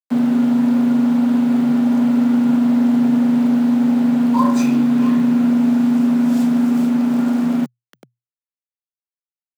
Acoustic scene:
elevator